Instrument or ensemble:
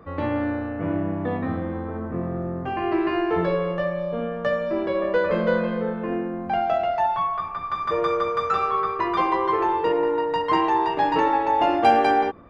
solo piano